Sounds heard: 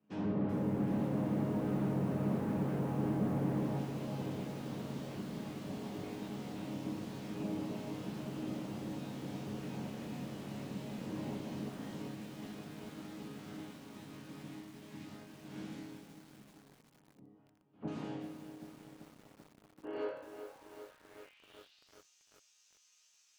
cutlery dishes, microwave, running water